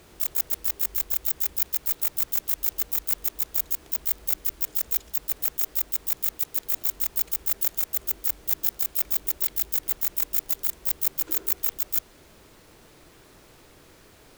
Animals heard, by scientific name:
Rhacocleis baccettii